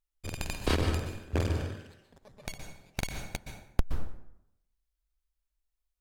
I have tried to (re)produce some 'classic' glitches with all sort of noises (synthetic, mechanic, crashes, statics) they have been discards during previous editings recovered, re-treated and re-arranged in some musical (?) way because what someone throws away for others can be a treasure [this sound is part of a pack of 20 different samples]